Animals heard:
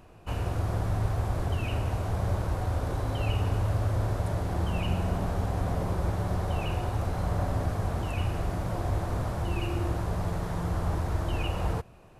Baltimore Oriole